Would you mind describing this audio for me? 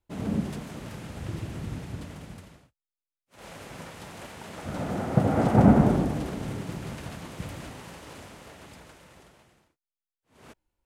Thunder - Rain - Metal Roof
Thunder during rain in July. There are sounds of drops on a metal roof.